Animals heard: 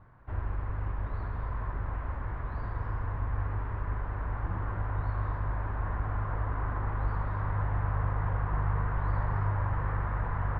Eastern Phoebe